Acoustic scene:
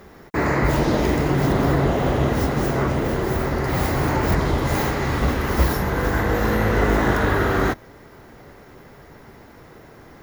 street